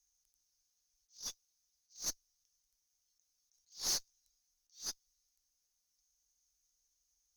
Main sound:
sniff